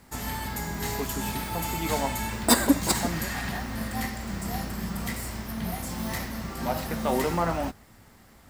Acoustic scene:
restaurant